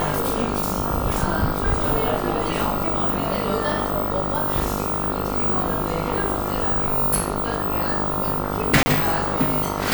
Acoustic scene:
cafe